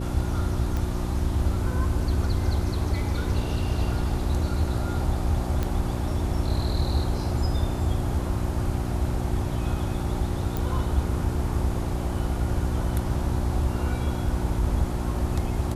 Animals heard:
American Robin, Canada Goose, Red-winged Blackbird, Song Sparrow, Swamp Sparrow, Wood Thrush